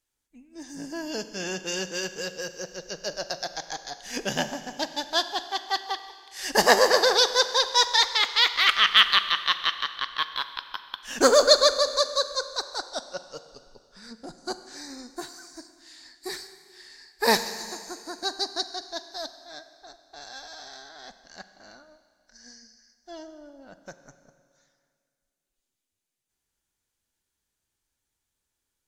Evil Laugh 7
demented, maniacal, halloween, cackle, laugh, evil